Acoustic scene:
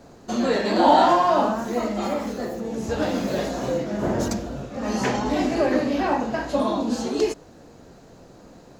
crowded indoor